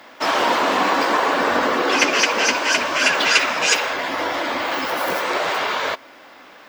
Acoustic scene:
park